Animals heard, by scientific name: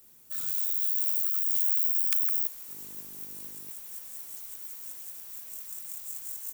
Roeseliana roeselii